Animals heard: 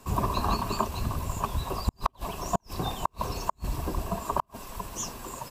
Abyssinian Thrush